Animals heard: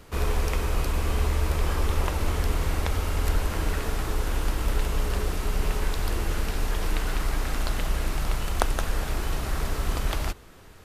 Red-winged Blackbird